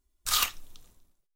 14/18 Apple related eating noises. Recorded in my studio with a matched pair of Rode NT5's in the XY configuration.